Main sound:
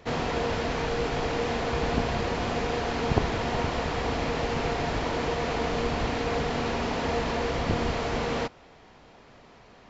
fan